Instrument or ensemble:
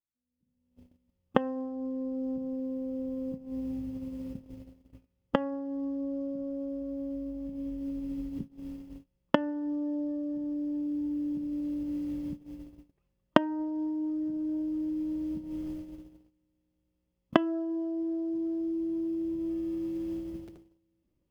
electric guitar